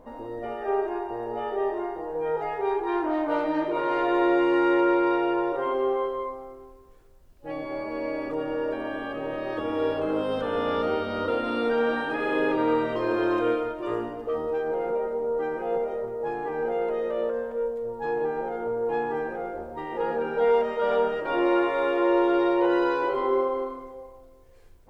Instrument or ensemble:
wind octet